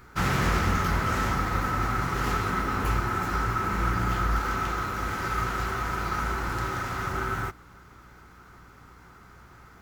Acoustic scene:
restroom